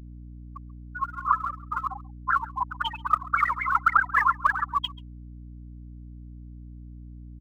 Sounds like a record scratch. Taken from about five minutes of noise, made by holding multiple buttons on a stereo's tape player.J'aime des cassettes de bande ! Refroidissez ainsi les bruits qui les font !
cassette, distorted, turntables